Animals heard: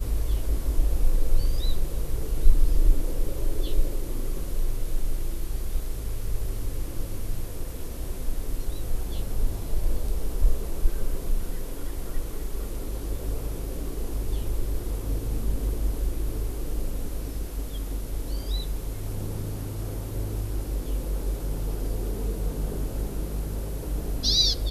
Hawaii Amakihi